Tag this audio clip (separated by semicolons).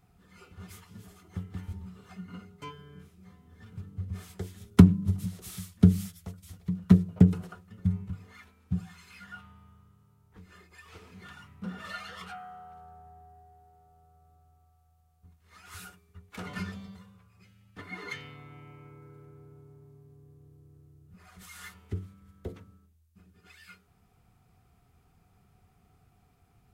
acoustic; cello; foley; grab; grabbing; guitar; handling; hollow; instrument; knock; knocking; manipulation; moving; piccolo; rub; rubbing; strings; violin; wood